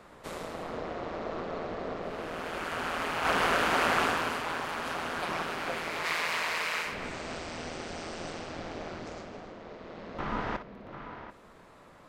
noisy drone sounds based on fieldrecordings, nice to layer with deep basses for dubstep sounds